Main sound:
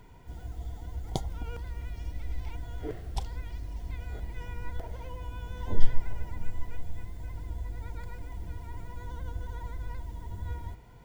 mosquito